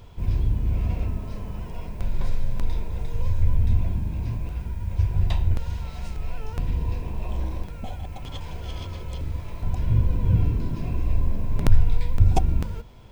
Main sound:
mosquito